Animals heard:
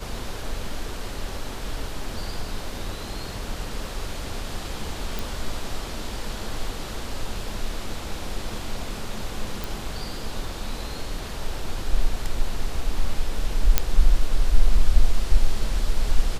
Eastern Wood pewee